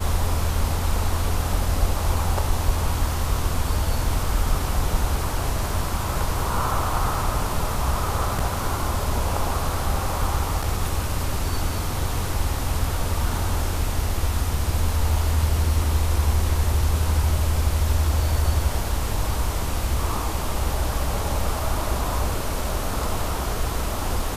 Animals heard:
Black-throated Green Warbler